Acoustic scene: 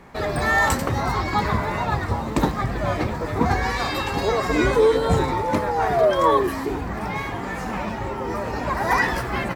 park